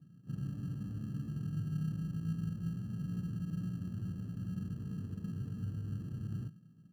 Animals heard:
Hairy Woodpecker